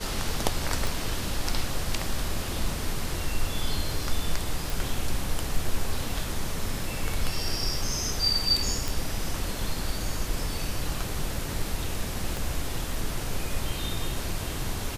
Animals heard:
Black-throated Green Warbler, Hermit Thrush